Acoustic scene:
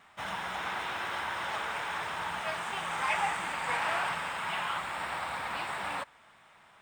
street